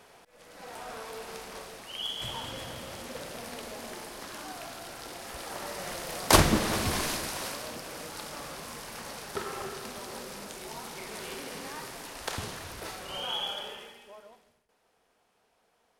piovono pietre
a dive from 10 mt platform recorded in piscina cozzi, milano.
ripdive, dive, platform